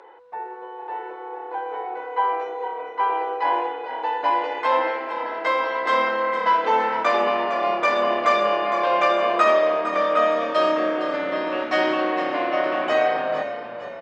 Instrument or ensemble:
solo piano